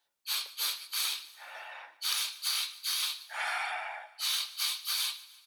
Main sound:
sniff